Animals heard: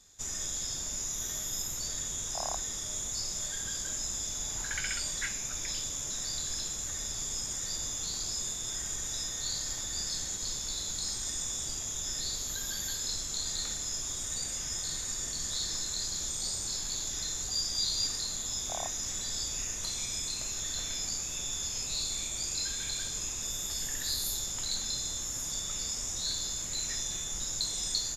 Hauxwell's Thrush, Solitary Black Cacique